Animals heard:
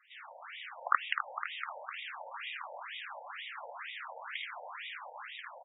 American Robin, Hermit Thrush